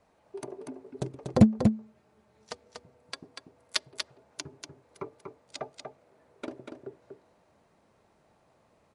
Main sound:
saxophone